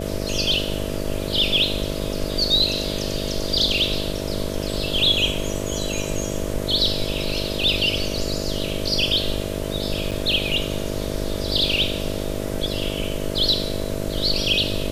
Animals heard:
Black-and-white Warbler, Chestnut-sided Warbler, Ovenbird, Red-eyed Vireo